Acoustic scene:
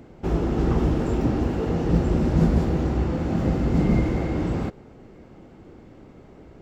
subway